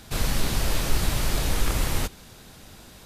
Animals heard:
Ovenbird